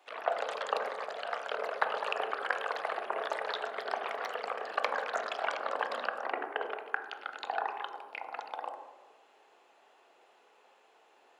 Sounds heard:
sink (filling or washing), domestic sounds and home sounds